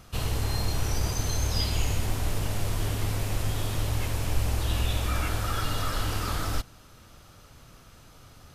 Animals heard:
American Crow, Black-throated Green Warbler, Hermit Thrush, Ovenbird, Red-eyed Vireo